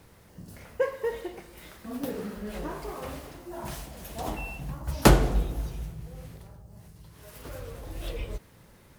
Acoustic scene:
elevator